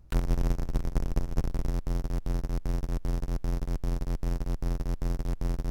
BentphoneNoFX46 IBSP1
This samplepack contains 123 samples recorded from a Cicuit Bent Turkish Toyphone.
It has three subfolders containing a) sounds from the Toyphone before bending, (including the numbers from 0-9 in Turkish), b) unprocessed Circuit Bent sounds and c) a selection of sounds created with the Toyphone and a Kaoss Pad quad.